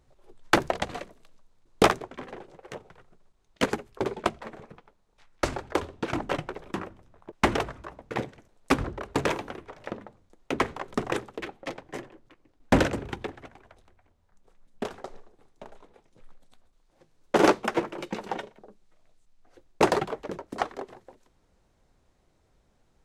Bashes and clangs various
Various bashing and clanging elements for car crash effects.